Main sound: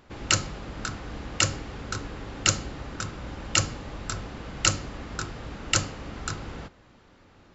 valve